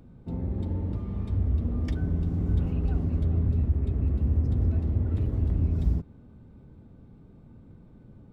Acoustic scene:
car